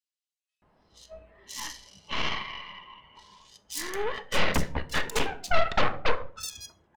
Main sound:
sigh